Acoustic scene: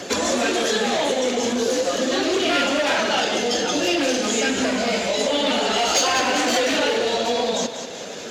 restaurant